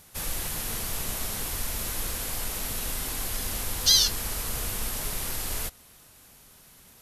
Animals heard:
Hawaii Amakihi